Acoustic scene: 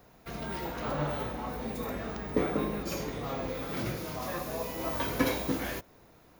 cafe